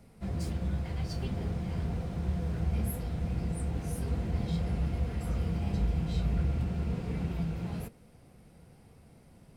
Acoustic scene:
subway